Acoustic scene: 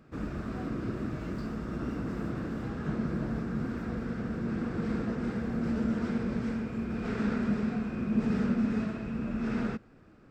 subway